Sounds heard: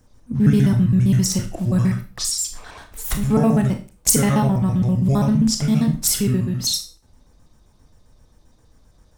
female speech and woman speaking, human voice, speech